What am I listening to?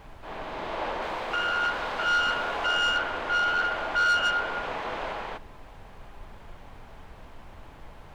Back Up BEEP Only
Construction truck backing up -beeps only
Recorded with a Tascam DR-07 MKII
up, horn, beep, sound, loud, short, trucks, construction, back, diesel, reverse, dirt, beeps, truck